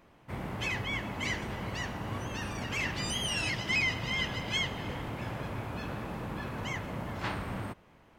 Small flock of seagulls, 10-15, flying round making noice. Aprox. 3-50 m from my Zoom H4N. Recorded in a city. City ambience and some from a nearby building site.
birdnoice, birds, field-recording, flock, seagull